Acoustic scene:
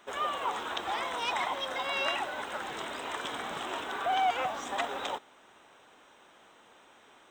park